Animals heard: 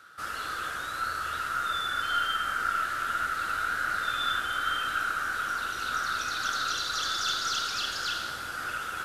American Crow, Black-capped Chickadee, Ovenbird, Red-eyed Vireo